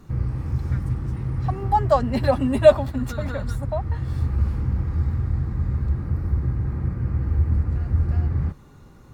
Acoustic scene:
car